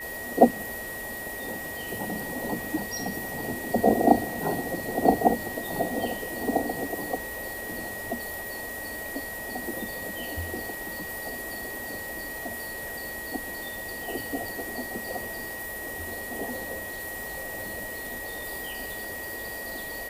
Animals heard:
Waller's Starling